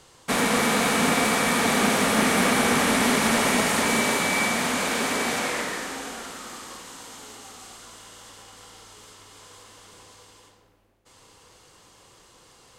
A hand dryer in a restroom, somewhere in GB. Microphone is moving while recording making a chorusing effect.